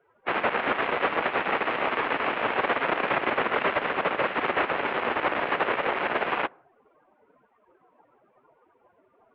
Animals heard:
White-crowned Sparrow